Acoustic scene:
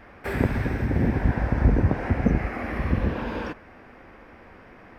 street